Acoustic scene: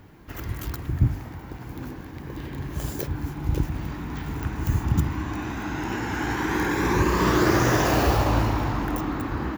street